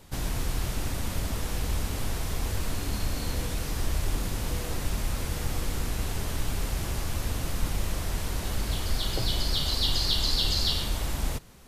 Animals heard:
Black-throated Green Warbler, Ovenbird